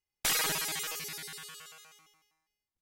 Sound made with the Arturia Minibrute.
analog, synth, synthetic, synthesizer, minibrute